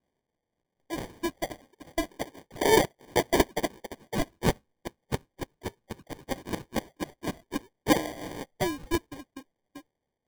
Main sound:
laughter